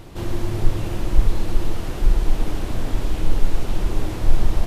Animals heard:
Red-eyed Vireo